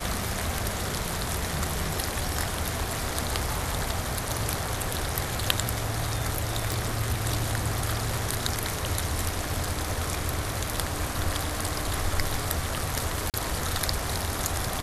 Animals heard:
Blue Jay